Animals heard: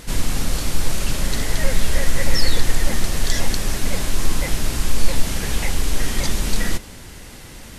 Erckel's Francolin, Warbling White-eye